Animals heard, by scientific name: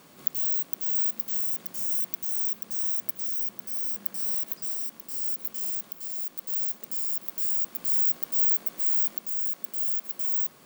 Isophya kraussii